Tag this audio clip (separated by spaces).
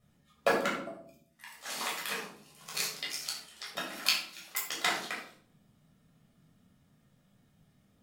impact wood stone pile hit floor